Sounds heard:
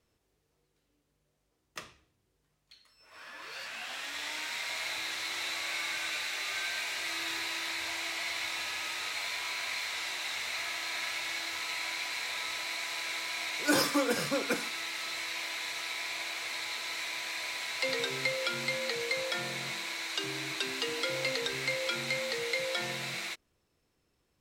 light switch, phone ringing, vacuum cleaner